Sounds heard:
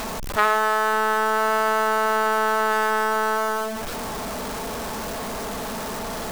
trumpet, brass instrument, musical instrument, music